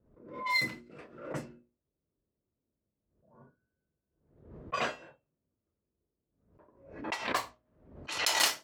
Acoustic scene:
kitchen